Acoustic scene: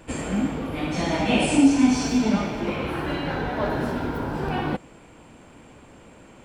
subway station